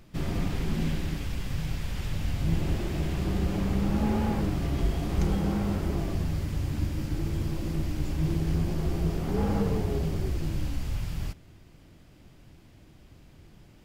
wind bura
Mono recording of strong wind, captured from the inside of the old house. You can hear occasional cracklings of the door and cicada concert outside. Recorded with DPA-4017 -> SD-552.
bura, croatia, DPA-4017, howling, interior, old-door, SD-552, sepurine, strong-wind, wind